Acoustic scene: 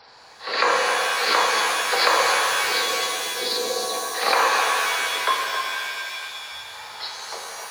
kitchen